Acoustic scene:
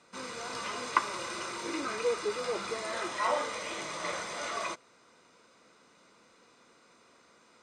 restaurant